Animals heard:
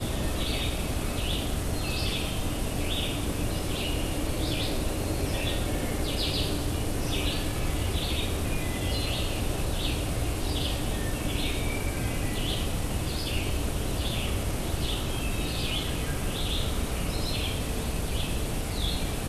Red-eyed Vireo, Wood Thrush